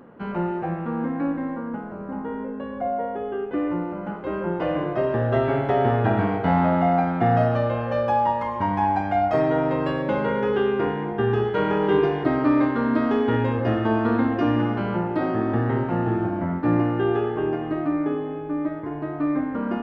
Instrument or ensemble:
solo piano